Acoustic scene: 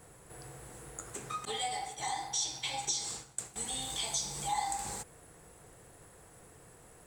elevator